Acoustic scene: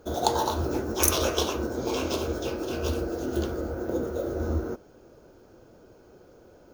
restroom